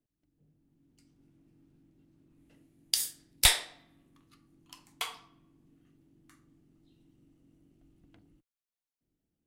Cola opening, recording with ZOOM, no fx.
opening, pepsicola